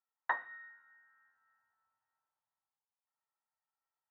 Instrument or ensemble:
grand piano